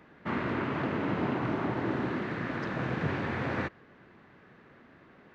I used two Beyerdynamic MC930s, placed in ORTF fashion on the side of Ventura Blvd one evening. Some nice traffic ambiance.
Recorded with: Beyer MC930, Sound Devices 702t